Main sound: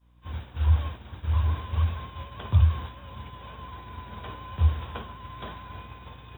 mosquito